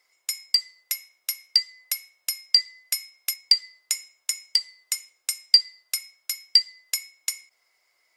This is a Bellish sound I created with two glasses at my home.